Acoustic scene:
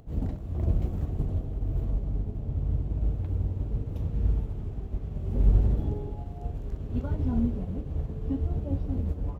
bus